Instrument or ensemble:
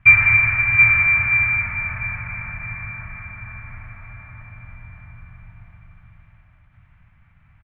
grand piano